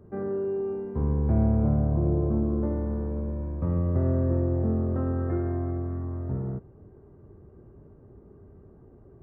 cinematic grand piano mess gdfc
more messing about on a piano in G D F C